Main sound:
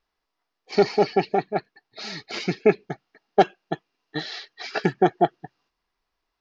laughter